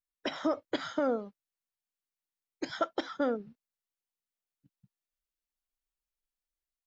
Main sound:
cough